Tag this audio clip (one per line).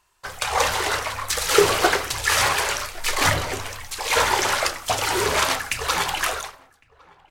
CZ
Czech
Hands
Pansk
Panska
Slow
Sport
Swimming